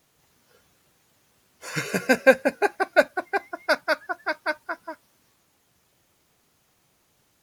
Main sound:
laughter